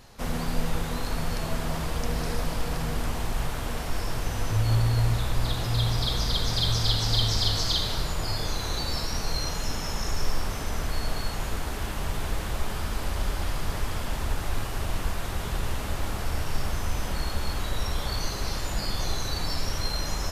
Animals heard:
Black-throated Green Warbler, Eastern Wood pewee, Ovenbird, Winter Wren